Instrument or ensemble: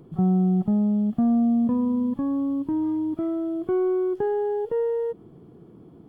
electric guitar